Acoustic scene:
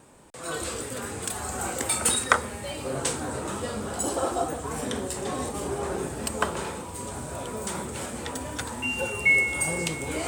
restaurant